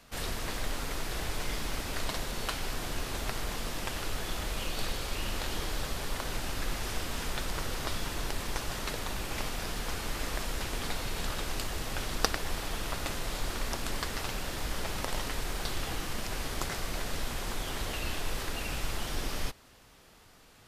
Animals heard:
Scarlet Tanager